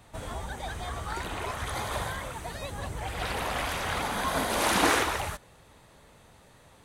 vacation beach1
beach, coast, field-recording, japan, japanese, ocean, sea, seaside, shore, summer, surf, vacation, water, wave, waves